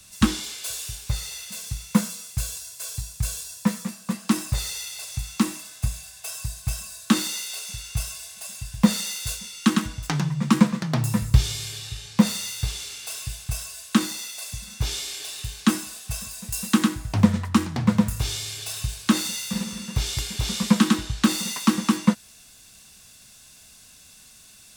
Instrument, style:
drum kit, hiphop